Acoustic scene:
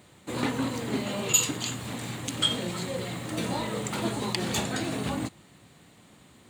crowded indoor